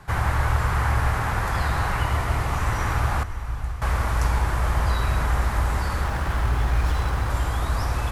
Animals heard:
Gray Catbird